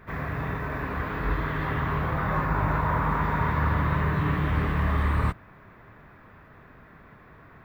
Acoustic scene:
street